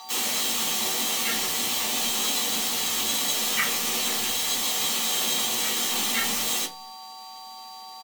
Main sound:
sigh